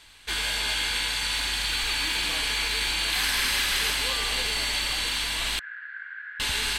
Ja Loco 13mp3
New Zealand Ja Class Locomotive coming into, stationed at and leaving Hamilton Station. Homeward bound to Auckland (Glennbrook) after a joint day trip to National Park and back. Recorded in very cold conditions with a sony dictaphone, near 10pm NZST.
locomotive, steam-train